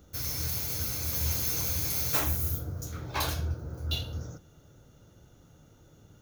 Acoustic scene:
restroom